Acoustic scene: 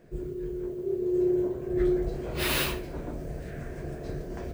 elevator